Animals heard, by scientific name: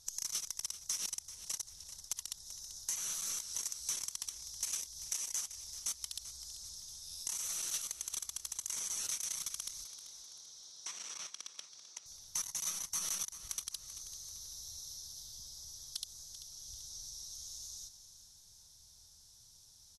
Magicicada cassini